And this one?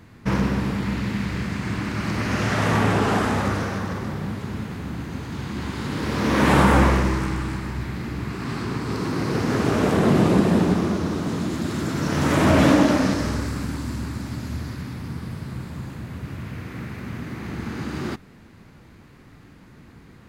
Traffic mel 1
italy, traffic, field-recording, cars, main-street